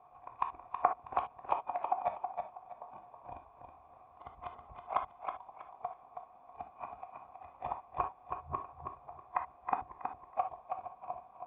Opening DVD cases, removing the DVD and putting them back. One case is a "double disc" case, with a flimsy plastic disc holder flopping around inside.